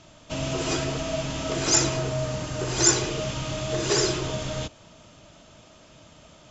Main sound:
slide rail